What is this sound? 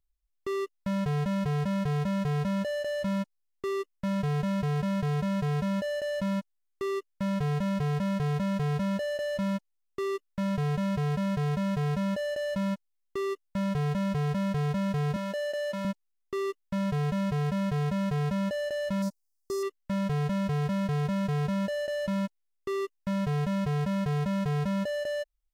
Pixel Song #2
happy, Pixel, loop, music, basic